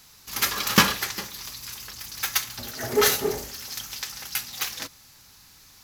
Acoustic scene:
kitchen